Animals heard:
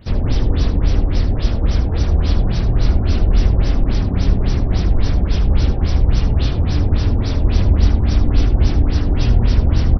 Red-eyed Vireo